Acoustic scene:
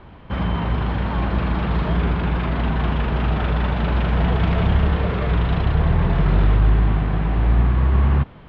street